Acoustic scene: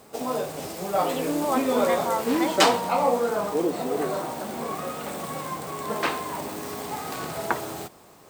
restaurant